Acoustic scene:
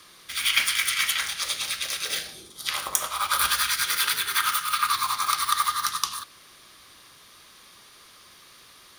restroom